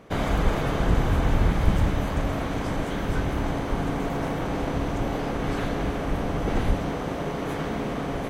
Train Passing By 2
A train Passing by Larissa Station (Greece) august night.
pass, rail-way, steam-locomotive, rail, passing, Trains, rail-road, locomotive